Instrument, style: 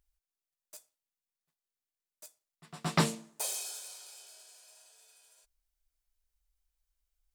drum kit, country